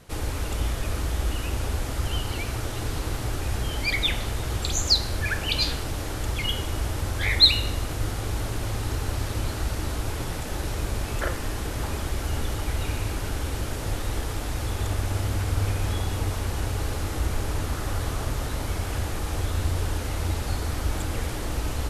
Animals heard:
Gray Catbird